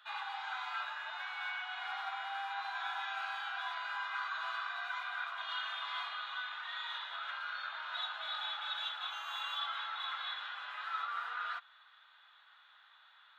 Downtown traffic and crowd noises
The sounds of traffic, honking, cheering, and groups of people shouting. Taken from my window in downtown Seattle right after the Seahawks won the 2014 Super Bowl.
Mic used: Blue Yeti (USB condenser mic, cardioid pickup pattern).
ambiance, busy, cars, cheering, city, crowd, downtown, field-recording, honking, loud, noise, noisy, party, people, rowdy, Seattle, street, Super-Bowl, traffic, urban